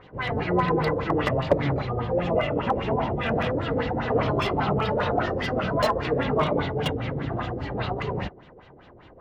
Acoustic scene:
restaurant